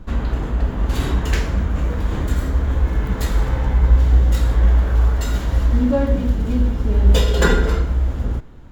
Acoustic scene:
cafe